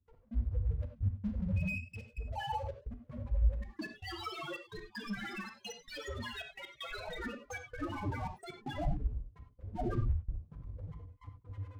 PB SFX ELEVADOR 02
Elevator sound recorded in Porto during a tv series shooting set between takes.
zoom f8
sennheiser MKH8060